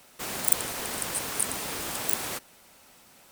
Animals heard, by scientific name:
Poecilimon deplanatus